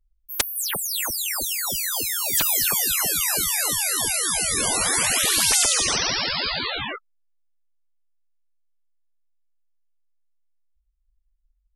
ray gun noise
blaster, ray-gun, science